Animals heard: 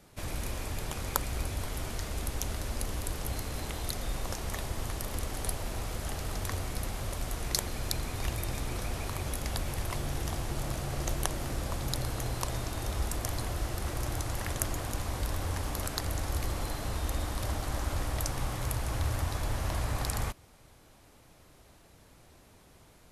White-breasted Nuthatch